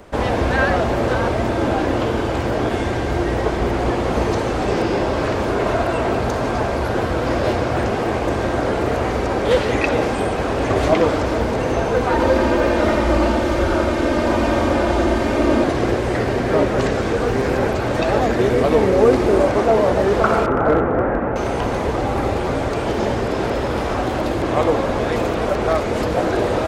AMB MERCADO PUBLICO 1 porto alegre brasil
alegre, ambience, market, porto, public